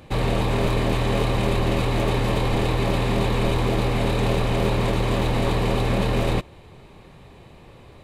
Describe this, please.
Roaring Bathroom Fan
The sound of my bathroom fan grinding away. I like listening to the pulsating tones of it. Sounds kind of like some crazy machine.
Recorded on the Zoom H4N microphones.
bathroom, continuous, fan, grinding, machine, raging, roaring